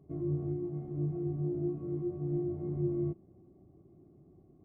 Nature Drone
Created using a small sample of natural noise and a spectral drone-maker plug in by Michael Norris